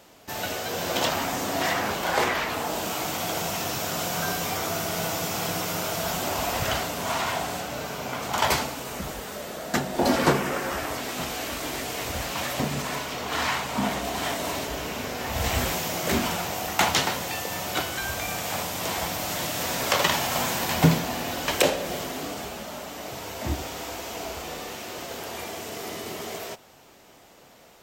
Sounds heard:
phone ringing, toilet flushing, vacuum cleaner